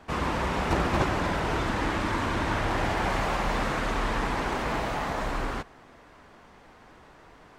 City Street Traffic 02
Afternoon rush hour traffic on a four lane city road recorded from a roof balcony.
Rode M3 > Marantz PMD661.
traffic, bus, motorcycle, urban, street, city, truck, ambience, cars